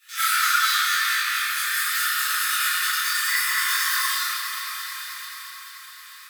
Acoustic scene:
restroom